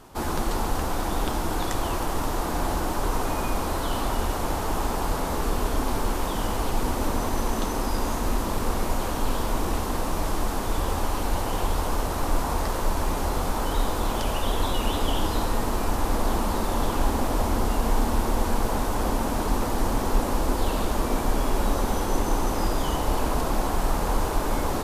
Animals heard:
Black-throated Green Warbler, Purple Finch, Red-eyed Vireo